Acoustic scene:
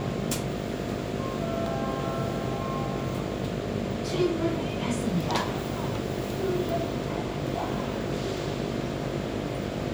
subway